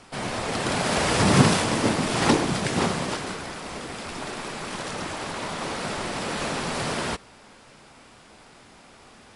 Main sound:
waves